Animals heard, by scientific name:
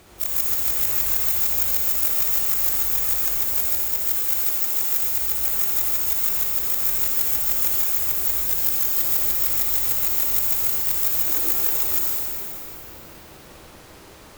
Rhacocleis baccettii